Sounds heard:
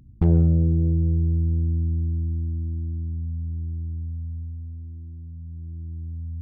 bass guitar, guitar, plucked string instrument, musical instrument, music